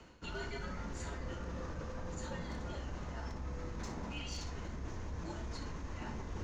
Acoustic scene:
subway